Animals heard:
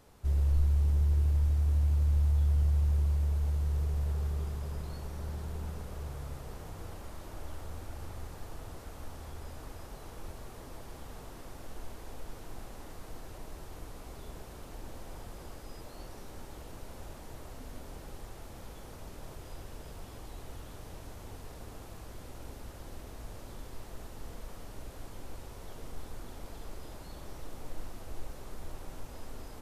Black-throated Green Warbler, Ovenbird